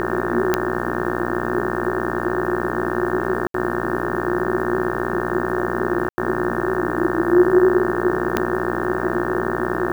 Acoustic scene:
subway